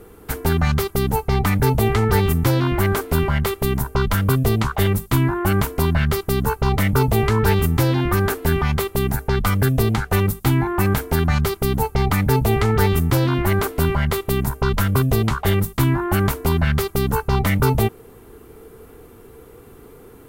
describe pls
reggae sample
reggae sound made whit magix music maker
reggae, magix, maker